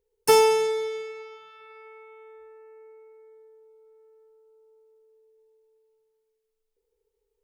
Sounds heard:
keyboard (musical), musical instrument, music